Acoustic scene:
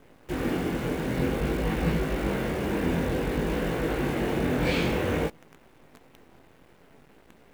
subway